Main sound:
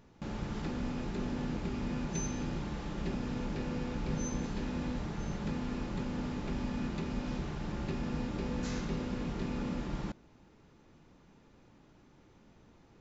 slide rail